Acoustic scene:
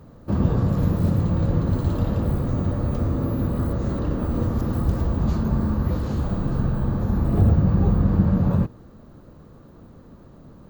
bus